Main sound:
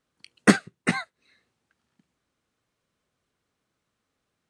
throat clearing